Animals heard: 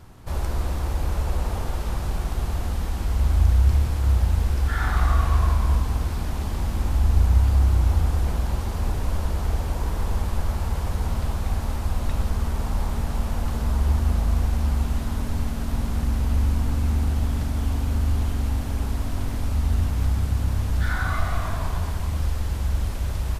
Wild Turkey